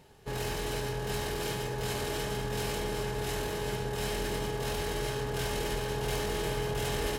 Fan Melbourne Central Subwsy Toilet
Field-Recording, Station, Train